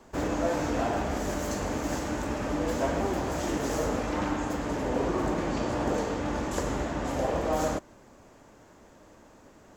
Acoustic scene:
subway station